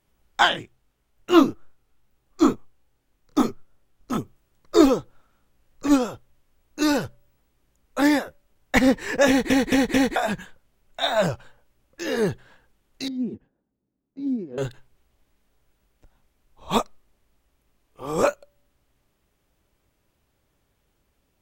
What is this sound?
Grunts - Male
Male, Gay, Grunts